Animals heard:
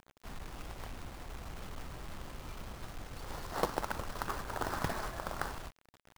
Chestnut-sided Warbler, Red-eyed Vireo